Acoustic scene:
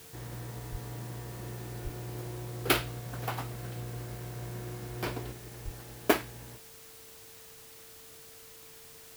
kitchen